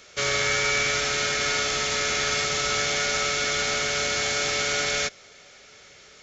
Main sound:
pump